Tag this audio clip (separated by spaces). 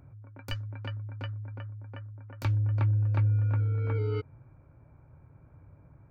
ambience atmos atmoshpere background chimes fall general-noise rise soundscape synthesized synthesizer